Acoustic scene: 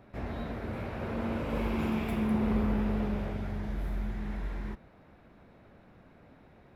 street